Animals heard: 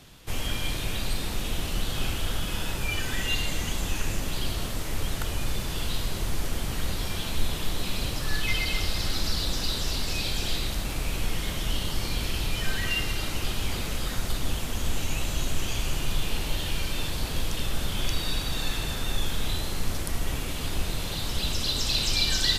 Black-and-white Warbler, Blue Jay, Eastern Wood pewee, Ovenbird, Red-eyed Vireo, Wood Thrush